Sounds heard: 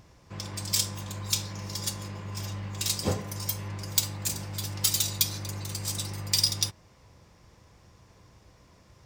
cutlery dishes, microwave